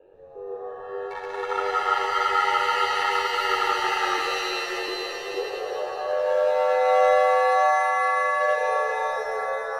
Cango Caves guide sings
The guide at the Cango Caves in the Cango Valley, South Africa, sings in the enormous cave known as the Cathedral.
Cango-caves, cave, cavern, echo